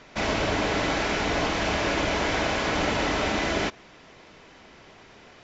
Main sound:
fan